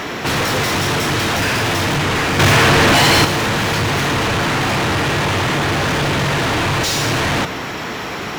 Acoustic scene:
restaurant